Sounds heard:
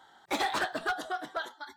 cough, respiratory sounds